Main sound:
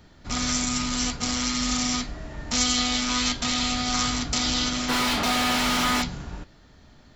slide rail